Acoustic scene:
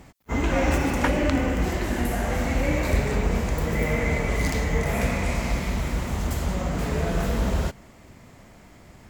subway station